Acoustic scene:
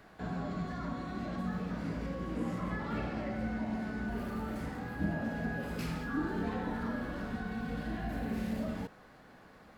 crowded indoor